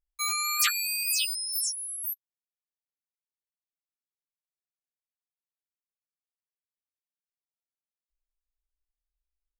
asceninding weirdness
sci-fi, odd, science, fi, weird, fiction, sci